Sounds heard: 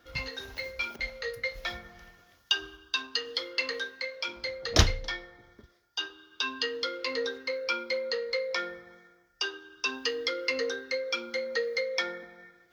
door open close, footsteps, phone ringing